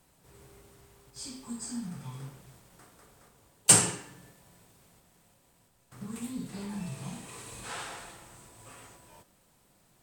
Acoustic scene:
elevator